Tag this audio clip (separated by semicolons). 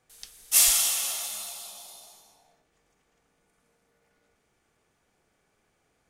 slips; release; mechanical; pressure; oil; compressed; air; industrial; rig